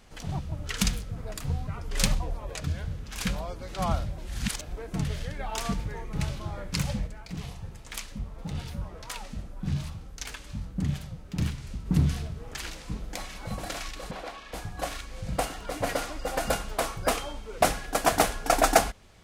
SCHÜTZENFEST MARCHING MUSIC PARADE Tascam DR-05
i wanted to escape the parade of our schützenfest, but suddenly i was in the middle of it...
i was amused of the looks of these guys and how they wondered "what the hell is that grey furry in his hand?" but no-one was hero enough to ask me ;)
well, the recording is a great one! but i guess i will never be that near to a marching parade again.
hopefully somehow useful for some of you!
sch, marching-band, tascam, drum, marching, parade, dr-05, tzenfest